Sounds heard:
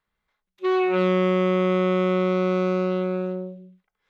wind instrument and woodwind instrument, musical instrument, music